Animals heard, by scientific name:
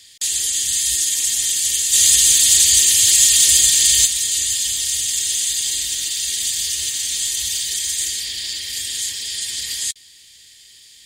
Aleeta curvicosta